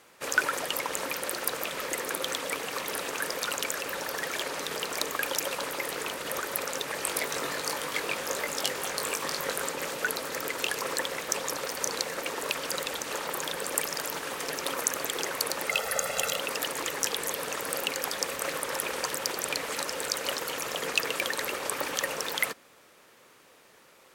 Small river 3
This is a small river that crosses the hills near the town I live in. I recorded this standing real close to the water to catch even the tiniest drops.